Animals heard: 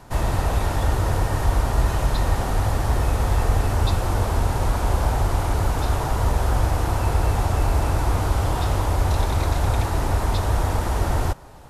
Belted Kingfisher, Red-winged Blackbird